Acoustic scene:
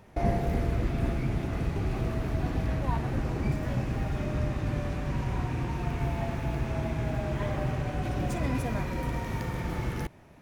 subway